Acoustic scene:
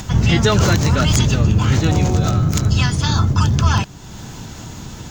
car